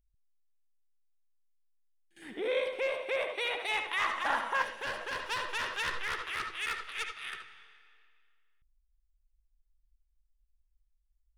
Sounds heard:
laughter, human voice